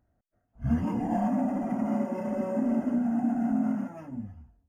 A sound of a monster or demon roaring at the top of its lungs.